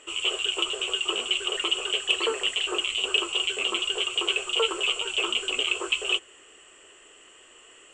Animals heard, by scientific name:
Boana bischoffi, Boana faber, Dendropsophus minutus, Leptodactylus latrans, Sphaenorhynchus surdus